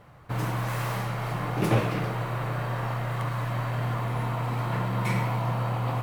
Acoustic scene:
elevator